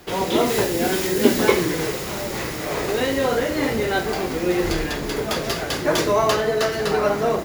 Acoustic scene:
restaurant